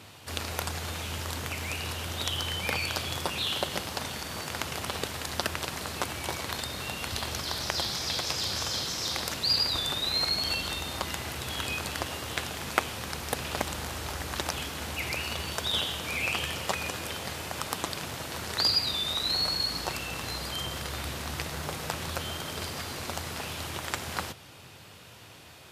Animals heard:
Eastern Wood pewee, Hermit Thrush, Ovenbird, Scarlet Tanager